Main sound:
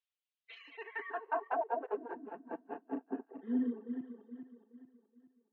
laughter